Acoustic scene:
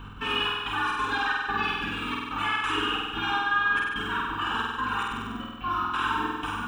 cafe